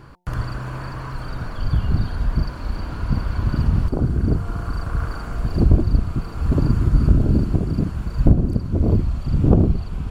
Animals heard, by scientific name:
Gryllus campestris